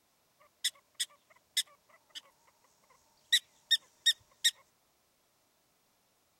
Prairie Dogs from Bad Lands-South Dakota
A field of Prairie Dogs chirping. Recorded in the Bad Lands of South Dakota.
chirps, ground-squirrel, prarie-dogs